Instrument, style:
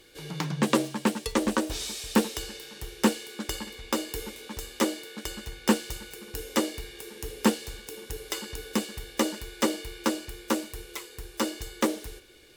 drum kit, rock